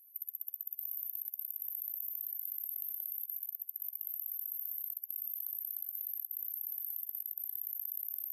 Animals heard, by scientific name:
Decticus albifrons